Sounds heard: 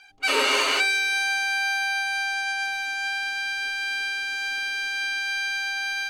bowed string instrument, musical instrument, music